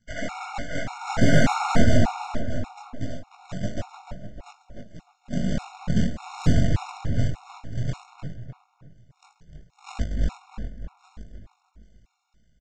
Thunderclap 8(Eq,MS,dns)
Thunderclap, without the sound of rain. This thunderclap is part of thunderstorm recording:
The recording was made at night on the veranda of a country house in an open area, near from Ekaterinburg(Russia). Recorded on Tascam DR-05x. This is a version of the recording that does not use dynamic range compression. Enjoy it. If it does not bother you, share links to your work where this sound was used.
Note: audio quality is always better when downloaded.
ambiance, ambience, ambient, atmosphere, field-recording, raindrops, rolling-thunder, sound, thunder-storm, thunderstorm, weather, wind